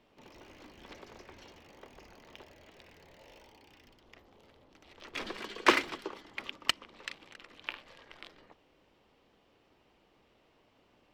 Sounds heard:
bicycle, vehicle